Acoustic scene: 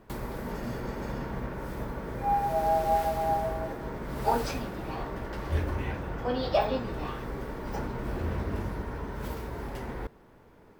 elevator